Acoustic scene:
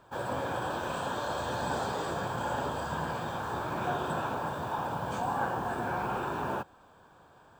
residential area